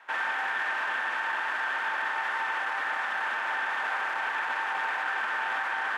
Part of assortment of sounds made with my modular synth and effects.
soundscape, drone, pad, ambient, atmosphere, dark